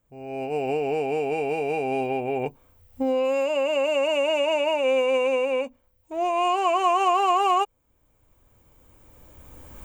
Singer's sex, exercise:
male, long tones